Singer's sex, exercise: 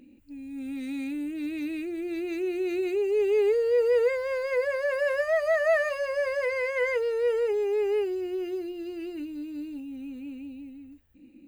female, scales